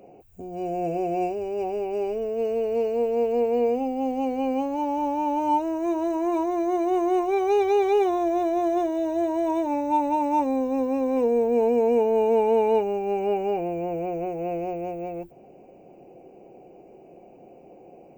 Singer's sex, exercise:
male, scales